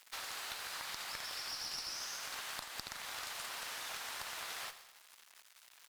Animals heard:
Black-throated Blue Warbler